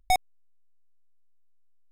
enemy green
beep, blip, pong